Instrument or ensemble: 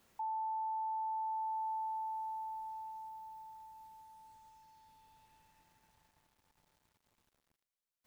vibraphone